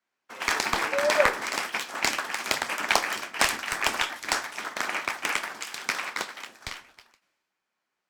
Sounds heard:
applause, cheering, human group actions